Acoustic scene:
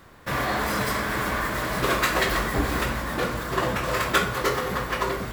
cafe